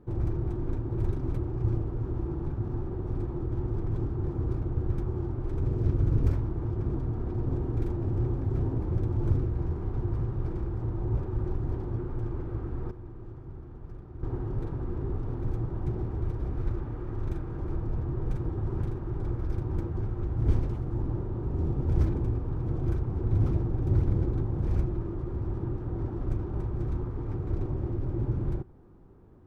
auto int real rattly driving bumpy road fast speed 50kmph